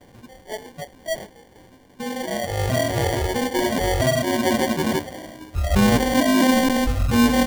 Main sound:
laughter